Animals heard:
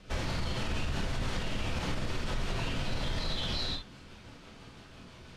Ovenbird, Red-eyed Vireo